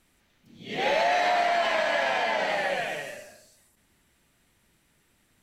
Audience Unison Yes
Recorded with Sony HXR-MC50U Camcorder with an audience of about 40.
crowd, audience, yes, unison, mob